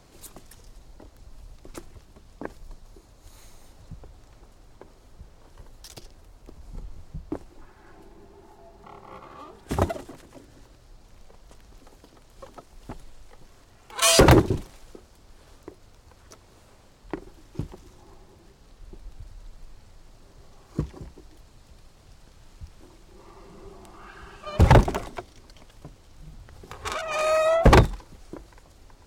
I was recording wind ambience as Hurricane Sandy was currently swirling around. Along this bike trail I found this wooden ramp. Upon standing on it I realized it moved! And better yet it made some pretty cool creaking sounds!